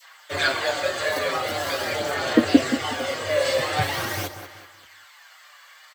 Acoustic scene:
cafe